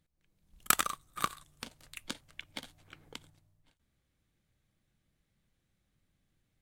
Crunchy Chew
A recording of me chewing the last bit of a lozenge.
First an open mouthed crunch is heard, followed by another. This transitions to closed mouth chewing noises mixed with lip smacking noises. The clip ends with a slight sound of a car driving by in the background.
Recorded using a H4n Zoom recorder.
Chew, Chewing, Crunch, Crunchy, Eating, Food, Lip, Lozenge, Mouth, Smacking